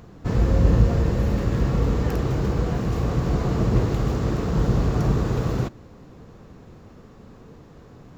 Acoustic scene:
subway